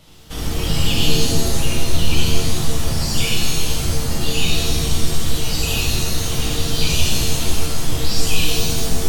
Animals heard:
Hermit Thrush, Ovenbird, Red-eyed Vireo